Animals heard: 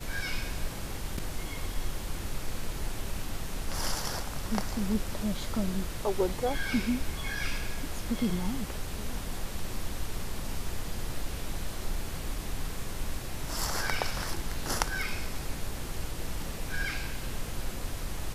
Blue Jay